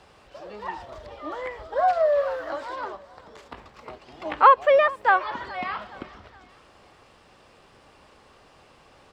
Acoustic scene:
park